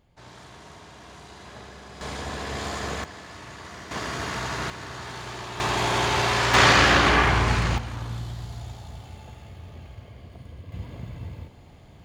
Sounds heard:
truck, motor vehicle (road), vehicle